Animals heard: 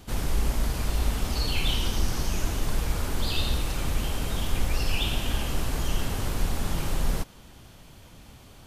American Robin, Black-throated Blue Warbler, Red-eyed Vireo